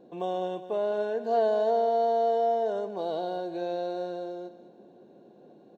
Vocal-GMPDMG
This is a very short phrase for a Hindustani raag that I recorded for my audio signal processing class. The notes are far from perfect but they should be the equivalents of F3 F# G# A# F# F.
Classical, Indian, Khamaj, Raag, Vocal